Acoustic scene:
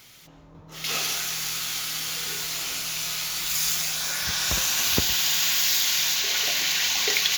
restroom